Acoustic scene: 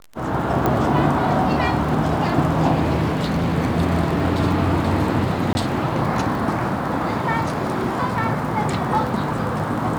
residential area